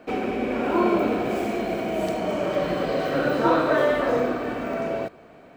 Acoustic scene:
subway station